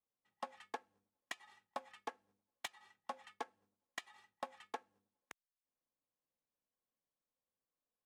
JV bongo loops for ya 3!
Closed micking, small condenser mics and transient modulator (a simple optical compressor he made) to obtain a 'congatronic' flair. Bongotronic for ya!
congatronics, loops, samples, tribal, Unorthodox